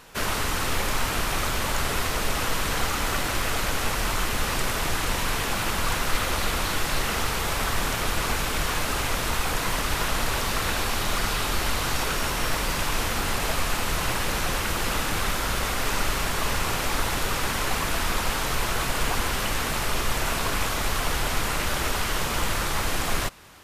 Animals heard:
Black-throated Green Warbler, Ovenbird